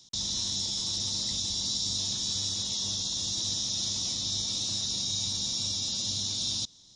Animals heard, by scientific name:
Psaltoda plaga